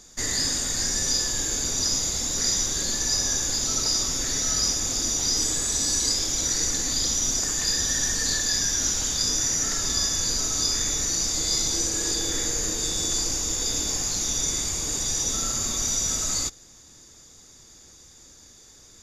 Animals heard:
Amazonian Barred-Woodcreeper, Buckley's Forest-Falcon, Cinnamon-throated Woodcreeper, Long-billed Woodcreeper